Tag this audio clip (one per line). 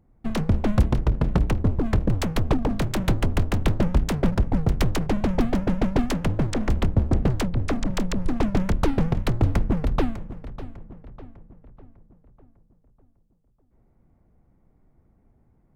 multi-sample
waldorf
loop
electronic
130bpm
synth
arpeggio